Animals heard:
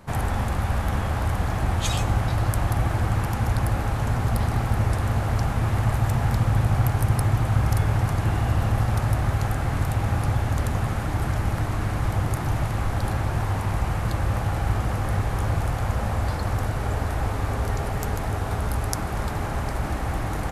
Common Grackle